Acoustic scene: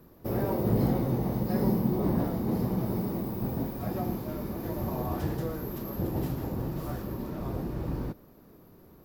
subway